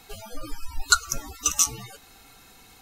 comb teeth zip
running my nails along the teeth of a comb